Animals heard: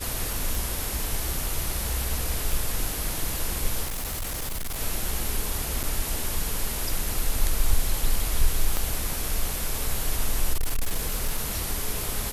Warbling White-eye